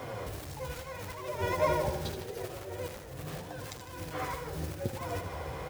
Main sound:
mosquito